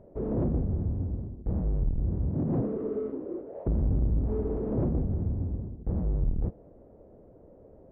Slow Beast (Lowpass)
This is a 109 BPM loop I made for a song released in 2007. These are only the lower frequencies, but there is a highpass version and a mixdown of this beat, too.
Hope you like it.
109, beat, bpm, dark, loop, low, lowpass, slow